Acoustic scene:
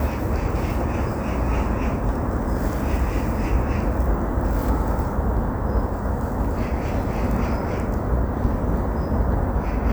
park